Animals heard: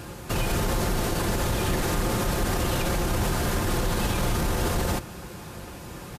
Red-eyed Vireo